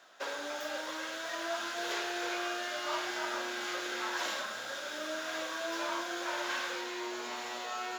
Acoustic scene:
cafe